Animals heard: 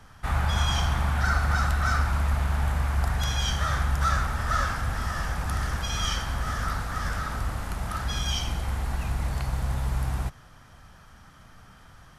American Crow, Blue Jay, Northern Cardinal